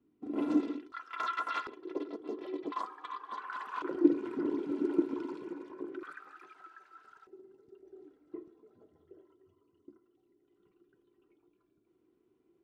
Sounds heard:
toilet flush, gurgling, domestic sounds and home sounds, water